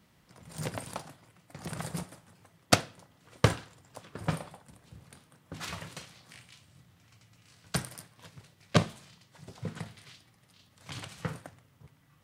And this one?
Luggage Movement Foley
Handling sounds of a suitcase
suitcase, movement, foley, handling, moving, luggage